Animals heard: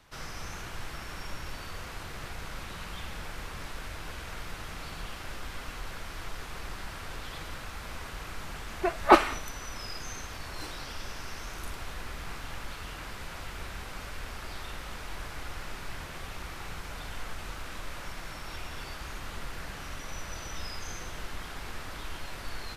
Black-throated Blue Warbler, Black-throated Green Warbler, Red-eyed Vireo